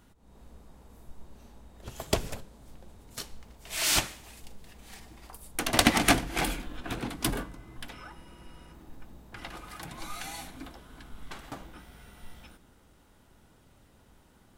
Putting a tape in my VCR and letting it play, then ejecting it.Recorded with the built-in mics on my Zoom H4.
request, tape, vcr